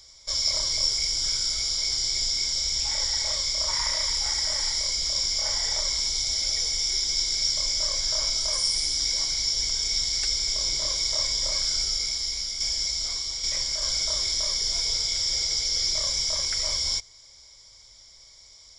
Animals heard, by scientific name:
Boana albopunctata, Boana lundii